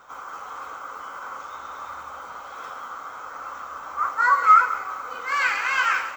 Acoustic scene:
park